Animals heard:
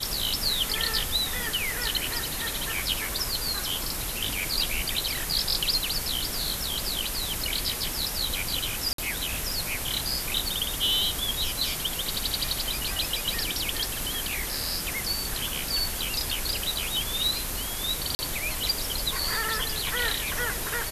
Erckel's Francolin, Eurasian Skylark